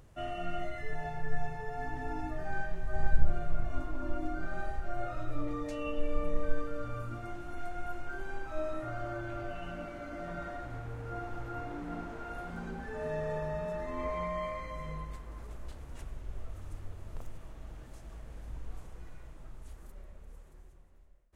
Organ grinder paris2
Here is a street organ recorded in Paris from my 5th. floor balcony on rue Boursault. Very ambient, with reverberation between the buildings but a lovely real space. These sounds worked great in a film I worked on recently. They need cleaning up. There is wind, etc... It's up to you.
orgue, de, field-recording, organ-grinder, barbarie, paris, street-organ